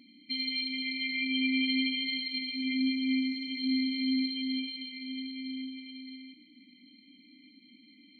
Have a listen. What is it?
metal-ring
a strange magical feeling synthesized sound